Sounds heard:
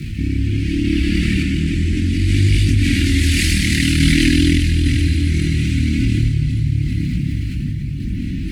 motorcycle, engine, motor vehicle (road), vehicle